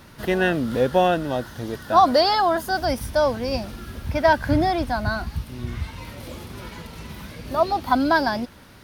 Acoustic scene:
park